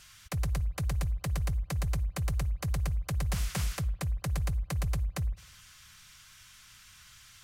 Wii resort - Swordplay [Showdown] Theme
Cool Wii Sports Resort Swordplay Showdown/sound-alike theme that's pretty close to the real theme, but created in FL studio 12 and not recorded from the Wii.
Resort, Showdown, Showdown-Theme, Sports, Swordplay, Theme, Wii